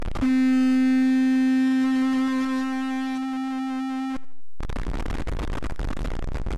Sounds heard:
wind instrument and woodwind instrument, musical instrument, music